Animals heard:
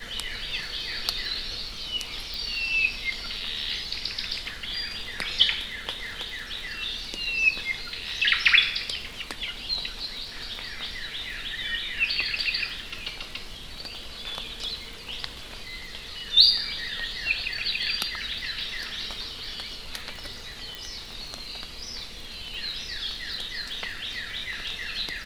Apapane, Hawaii Amakihi, Iiwi, Northern Cardinal, Omao, Warbling White-eye